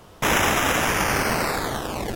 SFX Explosion 06
retro video-game 8-bit explosion